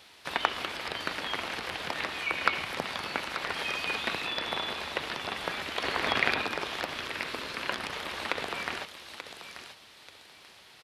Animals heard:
Iiwi